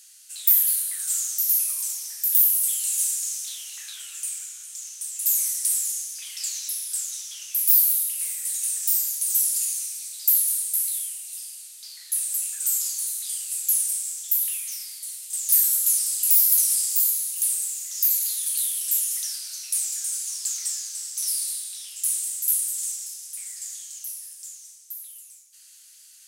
This sample is part of the "Space Drone 3" sample pack. 1minute of pure ambient space drone. Jungle atmosphere, but form outer space.